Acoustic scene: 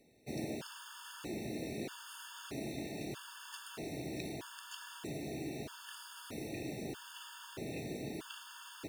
park